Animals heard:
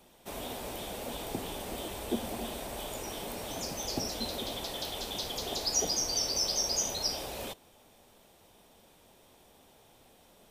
Brown Woodland-Warbler